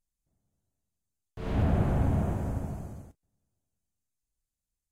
Mysterious Scary Moment
This special sound I created while using "RICHERlandTV's" sound and I normalized a small part of the very end then faded in and out. I hope you guys enjoy.
Here is the link to the orignal:
Alien, Changed, Creepy, Edit, Fade-In, Fade-Out, Horror, Mysterious, Normalized, RICHERlandTV, Scary, Science-Fiction, Sci-Fi, Spooky, Strange